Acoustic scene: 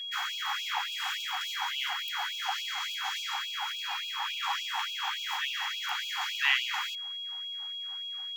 crowded indoor